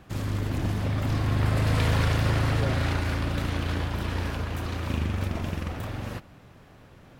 east greenland ittoqortoormiit 20060915
Noon recording. Rainy day. Traffic on dirt road in small greenland village. Marantz PMD 671. Sennheiser stereo handmic.
atmosphere, rain, village